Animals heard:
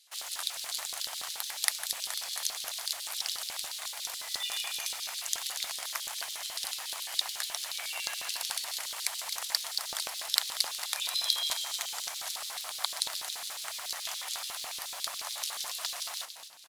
Wood Thrush